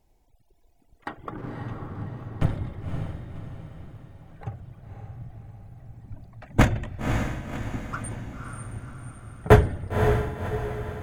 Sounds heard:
drawer open or close, domestic sounds and home sounds